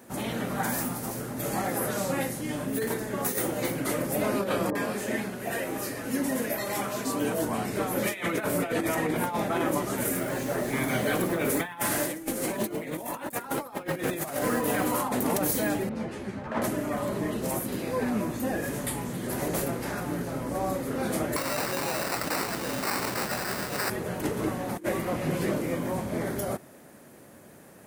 20110315 122246 Majoria's Commerce Restaurant
A recording from Majoria's Commerce Restaurant in New Orleans, LA, 03/15/2011. Record was made from the table closest to the door. Customers can be heard entering and leaving the restaurant. Orders are taken, prepared, and called out over a loud background of conversation. An old-fashioned cash register is used to ring up orders and change (coins) are exchanged. A horse-drawn carriage and a large diesel vehicle are both heard passing while the door is held open.
money, people, restaurant